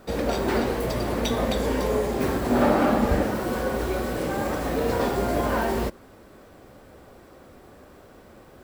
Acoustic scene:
restaurant